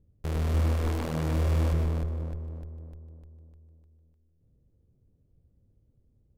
Sine wave created and processed with Sampled freeware and then mastered in CoolEdit96. Mono sample stage one.
free, hackey, hacky, larry, sac, sack, sample, sine, sound, synthesis